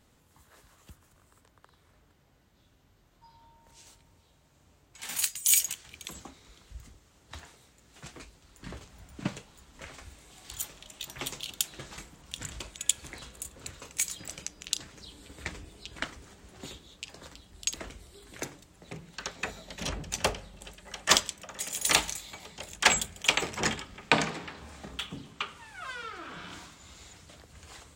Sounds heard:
bell ringing, door open close, footsteps, keychain